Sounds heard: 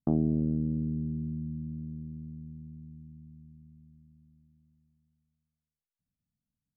bass guitar, guitar, plucked string instrument, musical instrument, music